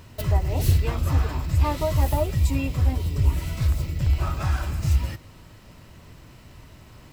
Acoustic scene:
car